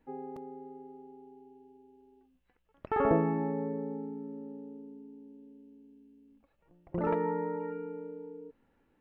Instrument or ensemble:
electric guitar